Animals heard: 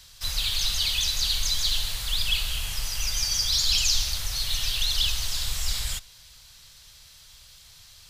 Black-and-white Warbler, Chestnut-sided Warbler, Ovenbird, Red-eyed Vireo